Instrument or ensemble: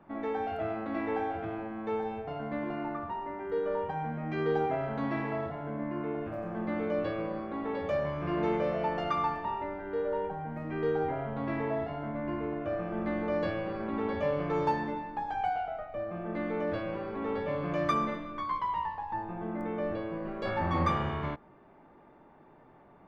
solo piano